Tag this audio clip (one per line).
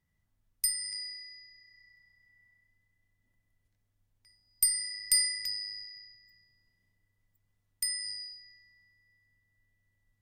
bell
bells
handheld
percussional